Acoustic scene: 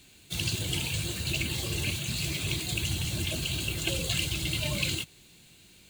park